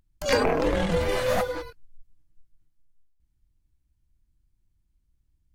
Processed Balloon Sequence
Sound of stroking a balloon processed with melodyne.
Might work as some kind of alien Voice :)
talk, voice